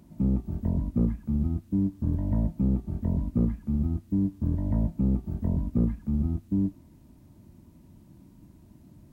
funk bass edit
Bass playing through a zoom bass effects system which was then taken
straight into my 4-track tape machine. A funky bassline, intended to be
like an old seventies disco line.
bass, effects, funk, line, processed